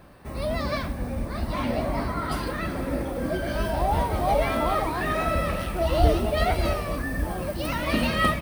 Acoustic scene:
park